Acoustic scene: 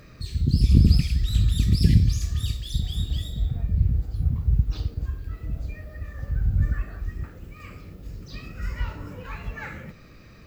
park